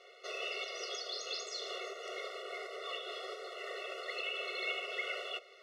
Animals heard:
American Robin, Chestnut-sided Warbler, Ovenbird, Red-eyed Vireo, Rose-breasted Grosbeak, Veery, Wood Thrush, Yellow-bellied Sapsucker